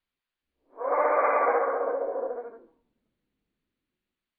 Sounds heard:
animal